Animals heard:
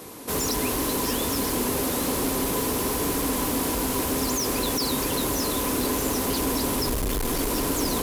Warbling White-eye